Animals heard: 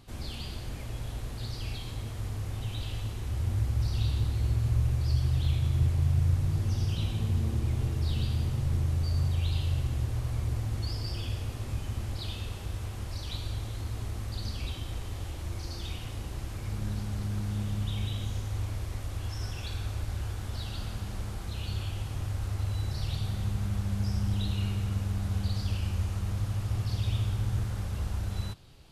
Black-capped Chickadee, Red-eyed Vireo